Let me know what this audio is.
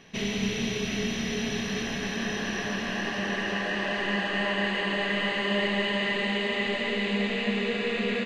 Almost illegal, horrifying and purely evil noises created by paulstretch extreme stretching software to create spooky noises for haunted houses, alien encounters, weird fantasies, etc.